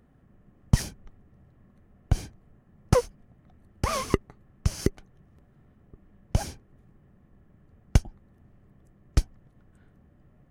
Created using a suction cup and a football.
pop, ball